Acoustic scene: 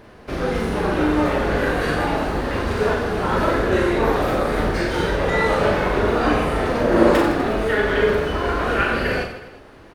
crowded indoor